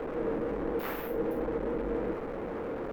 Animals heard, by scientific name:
Isophya plevnensis